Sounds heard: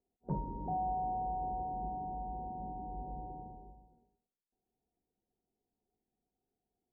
doorbell, door, domestic sounds and home sounds, alarm